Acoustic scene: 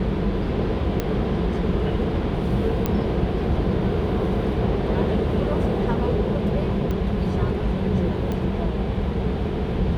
subway